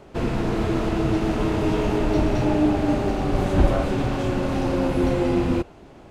Train 1, Seoul, South Korea